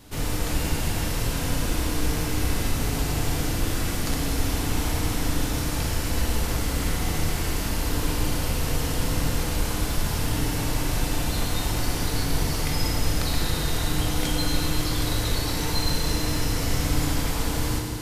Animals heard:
Winter Wren